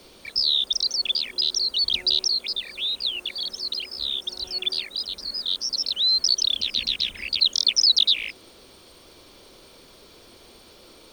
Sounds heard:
bird vocalization and bird call and bird song, bird, wild animals, animal